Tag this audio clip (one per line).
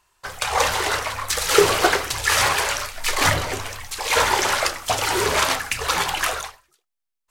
CZ
Czech
Hands
Pansk
Panska
Slow
Sport
Swimming